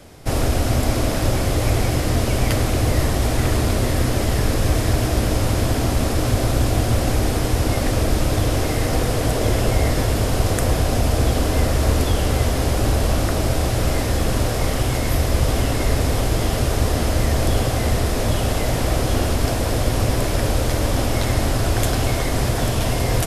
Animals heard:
Northern Cardinal